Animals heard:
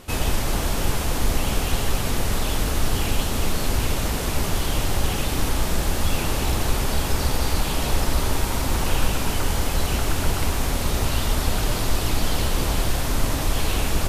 Red-eyed Vireo